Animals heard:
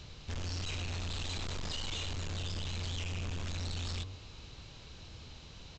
American Robin, Red-eyed Vireo